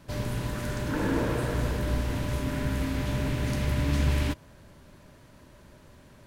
11.08.2011: twelfth day of ethnographic research about truck drivers culture. Oure in Denmark. In front of fruit-processing plant. Evening ambience: raining, drone from the factory, rumbles, cawing birds, passing by cars.